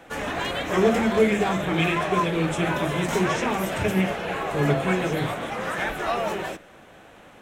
Block Party Binaural
Recording of a block party in New Orleans on Bastille Day 2017. There's a large crowd and a band playing to the left.
band, chatter, outdoor, people